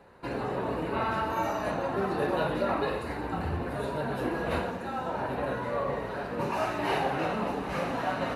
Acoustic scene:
cafe